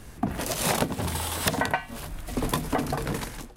A pile of garbage got flipped.